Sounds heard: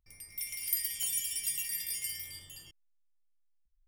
chime, bell